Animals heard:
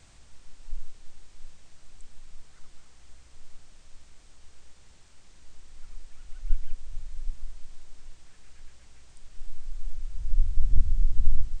Band-rumped Storm-Petrel